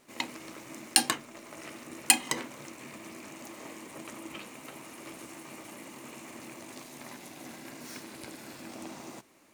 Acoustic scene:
kitchen